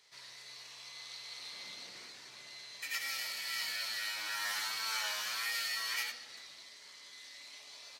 Recorded on Marantz PMD661 with Rode NTG-2.
The sound of an industrial grinder being used on metal.
building, construction, field-recording, industrial, machine, site